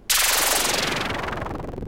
Short sound effects made with Minikorg 700s + Kenton MIDI to CV converter